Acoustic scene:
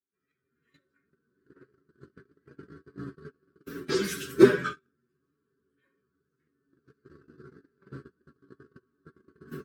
restroom